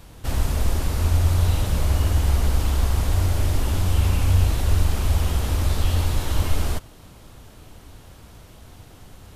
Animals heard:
Red-eyed Vireo